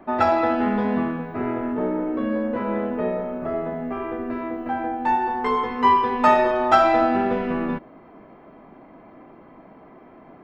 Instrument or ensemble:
solo piano